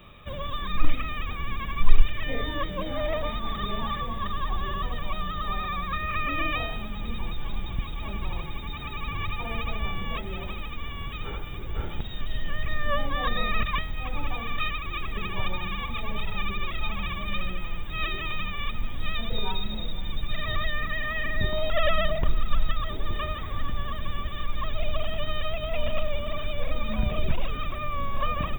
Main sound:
mosquito